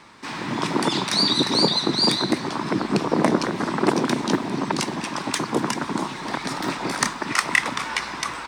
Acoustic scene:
park